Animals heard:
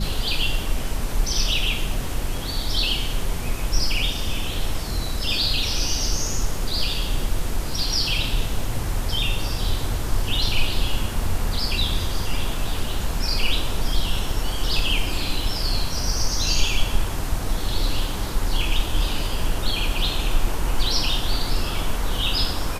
Black-throated Blue Warbler, Black-throated Green Warbler, Red-eyed Vireo